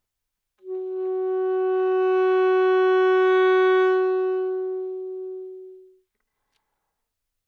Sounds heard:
wind instrument and woodwind instrument, musical instrument, music